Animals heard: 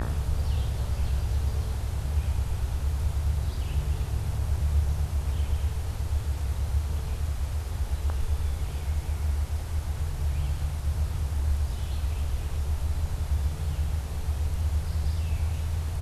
Red-eyed Vireo